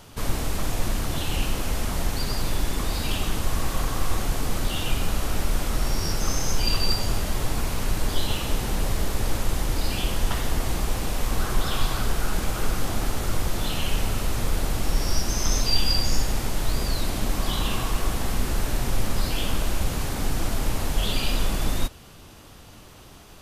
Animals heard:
Black-throated Green Warbler, Eastern Wood pewee, Pileated Woodpecker, Red-eyed Vireo